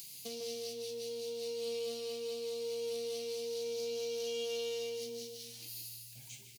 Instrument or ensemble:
tenor saxophone